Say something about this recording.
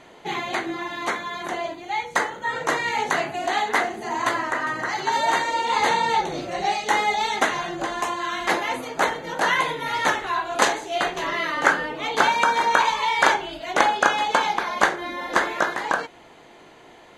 SUDAN SONGS EL OBEID
Mono. Recorded with basic Uher tape-recorder. In El-Obeid, Sudan, women and men (Zandé ?) sing several types of songs.
voices, clapping, field-recording, songs, Sudan, Soudan, people, guttural